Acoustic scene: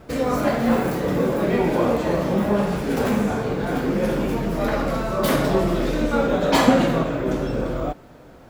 crowded indoor